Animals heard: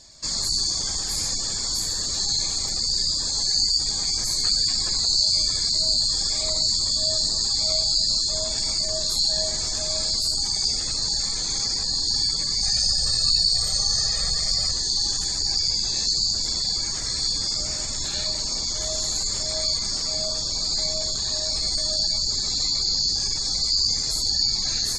Tawny-bellied Screech-Owl